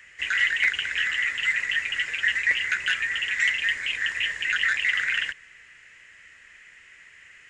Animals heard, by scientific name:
Boana bischoffi, Sphaenorhynchus surdus